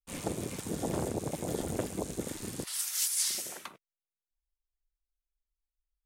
Brake Concrete Med Speed OS
Mountain Bike Braking on Concrete